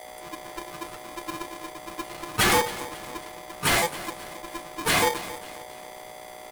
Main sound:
cough